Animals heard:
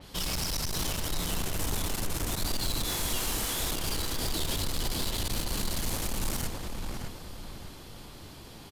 Black-throated Blue Warbler, Eastern Wood pewee, Pine Warbler, Veery